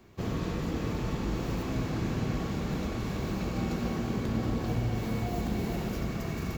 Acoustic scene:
subway